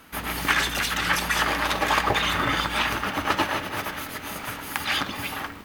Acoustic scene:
kitchen